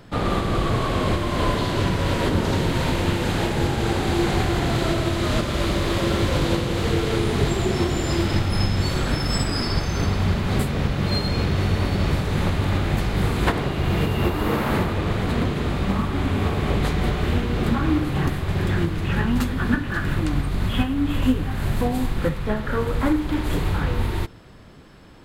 Central Line Ambience
ambiance, ambience, ambient, atmosphere, background-sound, binaural, field-recording, london, soundscape